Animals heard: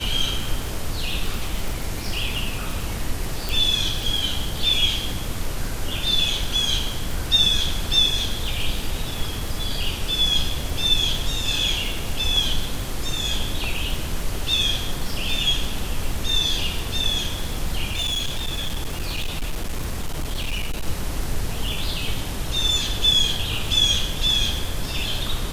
Blue Jay, Red-eyed Vireo